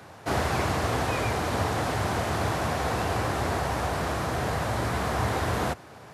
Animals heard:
unidentified bird